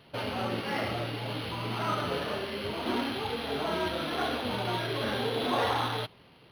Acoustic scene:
cafe